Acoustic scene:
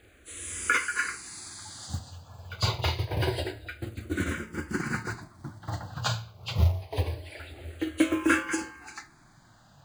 kitchen